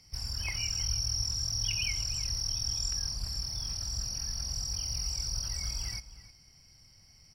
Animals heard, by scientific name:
Anaxipha vernalis